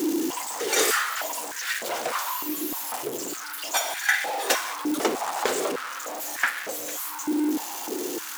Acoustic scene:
kitchen